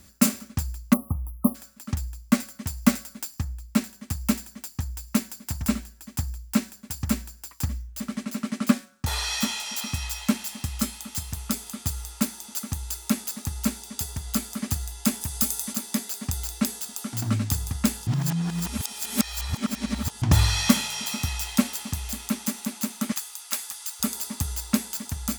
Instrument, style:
drum kit, dance